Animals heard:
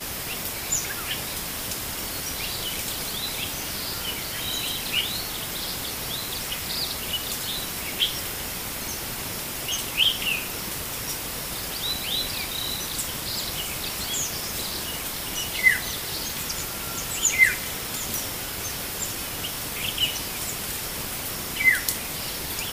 African Black-headed Oriole, Common Bulbul